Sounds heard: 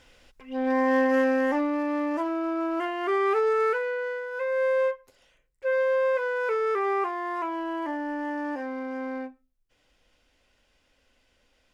wind instrument and woodwind instrument, musical instrument, music